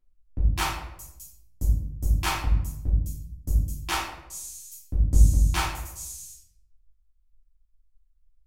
On Rd loop 10
A bouncy 16 bar drum pattern made in FL studio 10s FPC plugin. I do not know yet or it is possible to mix loops made in FPC so these sounds are as they came in FL Studio 10
On-road, hip-hop, 145-bpm, 16-Bars, bounce, On-Rd